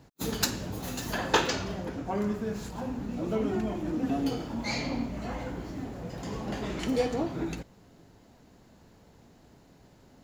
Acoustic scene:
restaurant